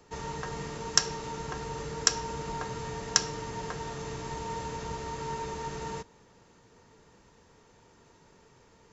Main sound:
valve